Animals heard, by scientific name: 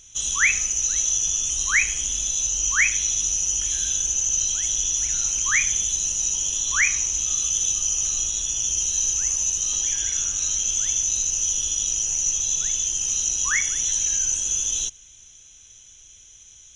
Leptodactylus fuscus